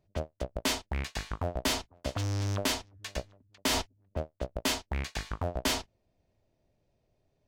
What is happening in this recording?
Massive Loop -47
An weird experimental electro loop with a minimal and melodic touch created with Massive within Reaktor from Native Instruments. Mastered with several plugins within Wavelab.
minimal, loop, drumloop